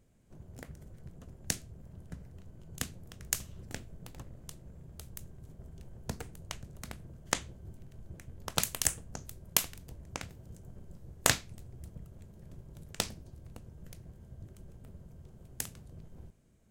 Another recording of our fireplace. AT3031 microphones into FR-2LE (Oade) recorder.
field-recording, fire, fireplace, flames